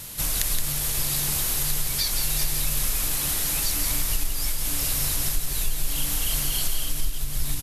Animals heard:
Black Francolin, Hawaii Amakihi